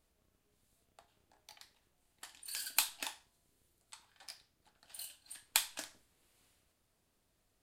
Load Shotgun
Loading a shotgun
action, gun, load, reload, shot, shotgun, war, weapon